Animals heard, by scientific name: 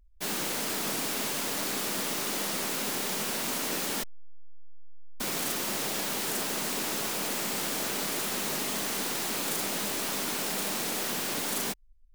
Euchorthippus declivus